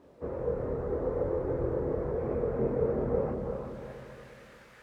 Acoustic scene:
elevator